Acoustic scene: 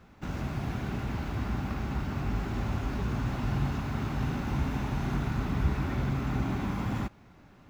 street